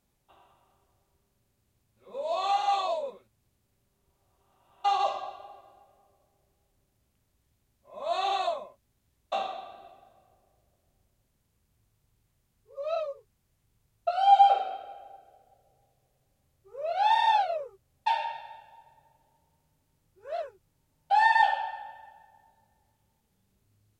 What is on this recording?
This sound are taken at Hahn, Germany in may 2013. All the sound were recorded with a zoom Q3. We have beat, scrap and throw everything we have find inside this big hangars.
ambience, ambient, atmo, atmosphere, field-recording, germany, hahn, hangar, noise, soundscape